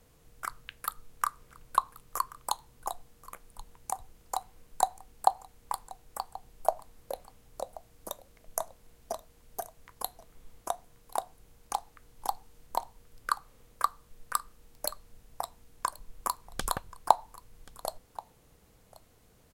Using my tongue to create clicking sounds in my mouth. Recorded using Zoom H4N.